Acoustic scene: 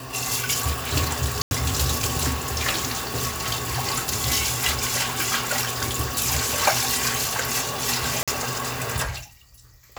kitchen